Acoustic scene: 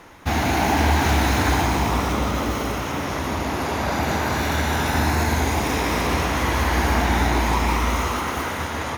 street